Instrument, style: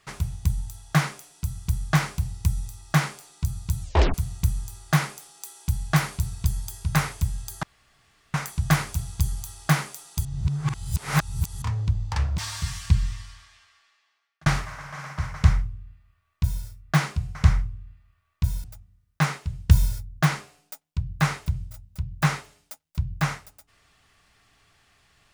drum kit, rock